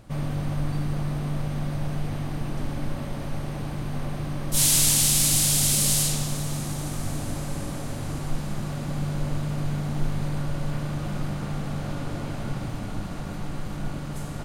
Gandia’s train arrival
This excerpt describes the arrival sound of Gandia’s train on afternoon. (Valencia, Spain).
Recorded with binaural Zoom H4n about 19h30 on 13-11-2014